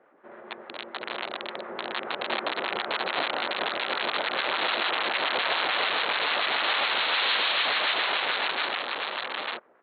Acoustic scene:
street